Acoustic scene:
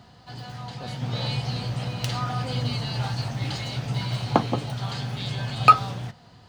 restaurant